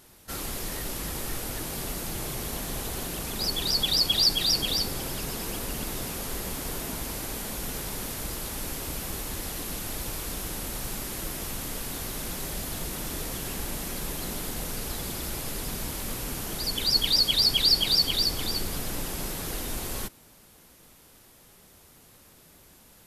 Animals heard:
Erckel's Francolin, Hawaii Amakihi